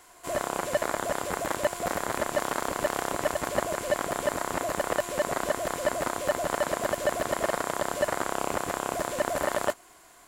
Recordings made with my Zoom H2 and a Maplin Telephone Coil Pick-Up around 2008-2009. Some recorded at home and some at Stansted Airport.
bleep, buzz, coil, electro, field-recording, magnetic, pickup, telephone